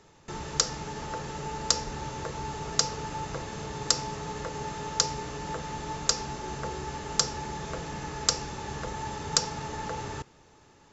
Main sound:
valve